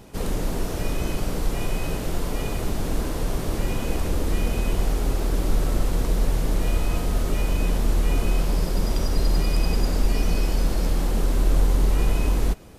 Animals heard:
Black-throated Green Warbler, Dark-eyed Junco, Red-breasted Nuthatch, Yellow-rumped Warbler